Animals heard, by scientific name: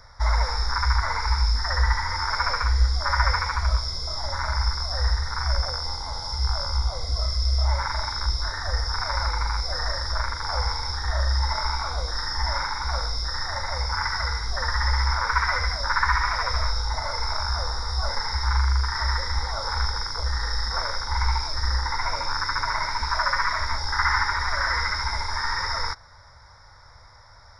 Boana albopunctata, Boana lundii, Physalaemus cuvieri